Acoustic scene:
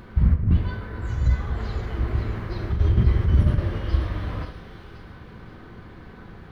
residential area